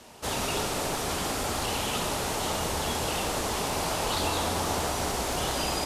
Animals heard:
Black-throated Green Warbler, Red-eyed Vireo